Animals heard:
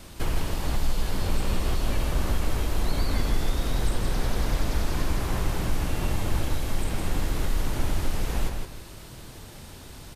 Chipping Sparrow, Eastern Wood pewee, Hermit Thrush, Ovenbird, Red-breasted Nuthatch, Unknown